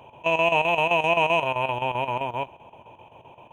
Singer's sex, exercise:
male, arpeggios